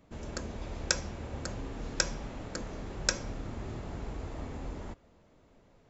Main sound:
valve